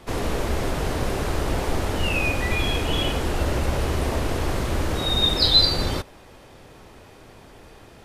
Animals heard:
Hermit Thrush